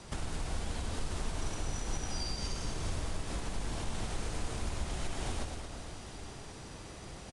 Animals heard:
Black-throated Green Warbler